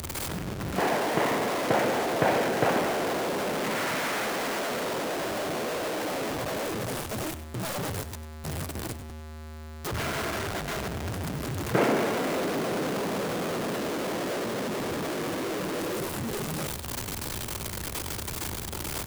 Wide Variety Collection
A wide variety of firecracker bangs that I recorded at midnight on New Years, 2009. Heavily processed.
screamer, firework, new-years, 2009, 2010, fireworks, bang, collection